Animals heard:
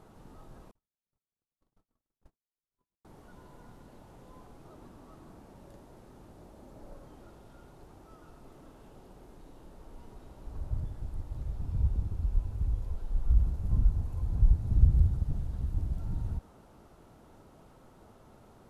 Canada Goose